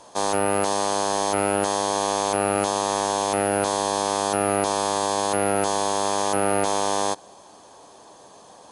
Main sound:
beep or bleep